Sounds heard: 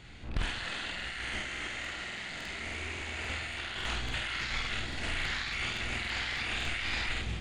domestic sounds and home sounds